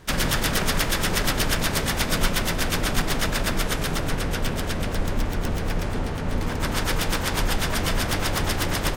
Mechanical alphanumeric flapboard signs have long been a standard fixture of airports and train station waiting rooms, but the technology is rapidly disappearing in favor of more modern (if also more soul-less) electronic displays. Also known as "Solari Boards" (most were made in Italy by Solari di Udine), the signs' familiar "clack clack clack" rhythm is sufficient to trigger an almost Pavlovian reflex in seasoned travelers the world over. This 34 second sample was captured on September 20, 2006 in the main waiting room of Amtrak's Philadelphia, PA (USA) 30th Street rail station as the train status board was being updated. The recording contains considerable ambient room and rush-hour crowd noise in the stereo mix. Equipment used was a pair of MKH-800 microphones in a mid-side arrangement (hyper-cardioid and figure-8) and a Sound Devices 744T digital recorder. This sample has been mixed to conventional A-B stereo.
flapboard, flap, board, field-recording, sign, solari, airport, waiting-room, train-station